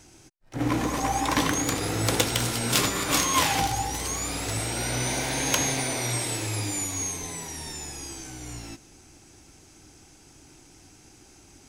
food processor blender crunch veggies for smoothie various